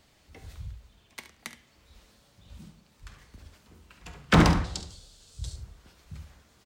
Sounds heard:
door open close, footsteps, light switch